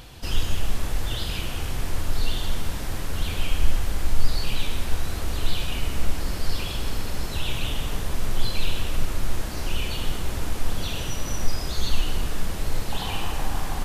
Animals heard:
Black-throated Green Warbler, Pine Warbler, Red-eyed Vireo